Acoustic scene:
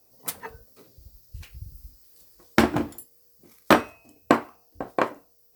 kitchen